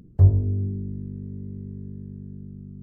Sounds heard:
bowed string instrument, musical instrument, music